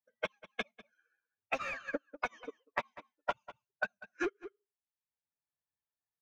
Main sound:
cough